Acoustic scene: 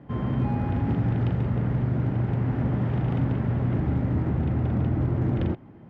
bus